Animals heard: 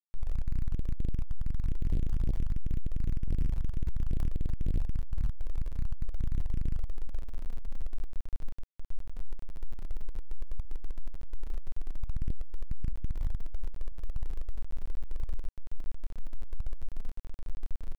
Canada Warbler